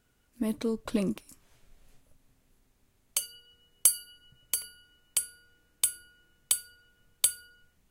A pen hitting a metal lamp recorded, creating a metal clinking sound. Recorded with a Zoom H6 with an XY capsule.